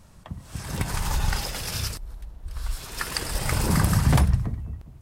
This is a sliding door opening and closing.